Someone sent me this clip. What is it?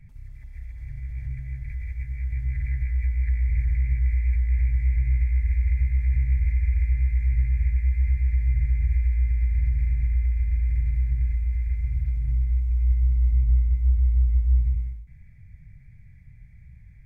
Recording of cell-phone feedback overlayed with bass noise, and a stretched kick drum. Delay. Reverb and Noise Reduction. Fade in, fade out.
airy, background, bass, bassy, cinematic, effect, fade, fade-in, fade-out, pad